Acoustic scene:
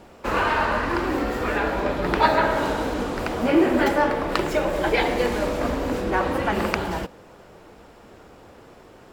crowded indoor